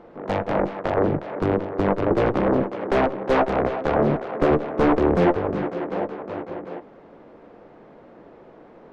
80 bpm Bassy Sound. Dubstep or Dnb, heavily processed. Made in Absynth 5 with the builtin Recorder
80, bass, bpm, electronic, loop, n, processed